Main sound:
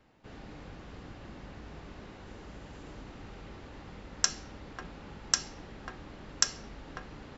valve